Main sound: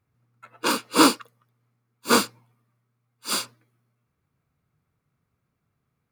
sniff